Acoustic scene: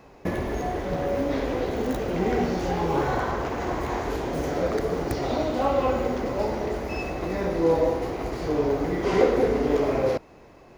crowded indoor